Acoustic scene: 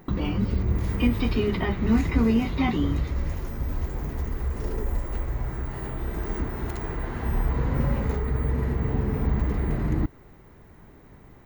bus